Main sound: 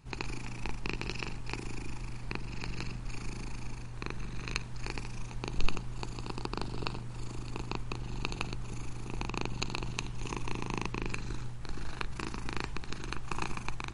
cat meow